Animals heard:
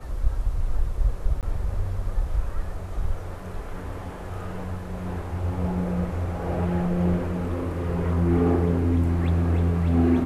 Canada Goose, Northern Cardinal